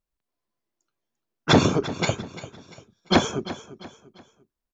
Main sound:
cough